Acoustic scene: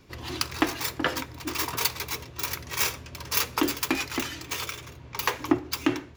kitchen